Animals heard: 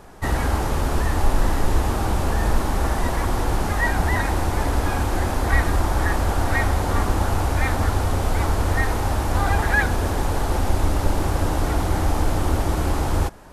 Snow Goose